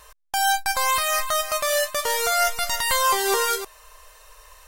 Dance Pt. 4
beat, melody, progression, sequnce, synth, techno, trance